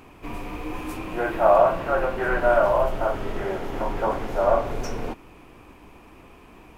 0074 Metro three stations
Metro trip. Metro information and music next station, Seongsu, Tukseom and Hanyang Univ., and transfer. People talk.
20120116
chinese, door, metro, field-recording, korean, english, alarm, voice, korea, seoul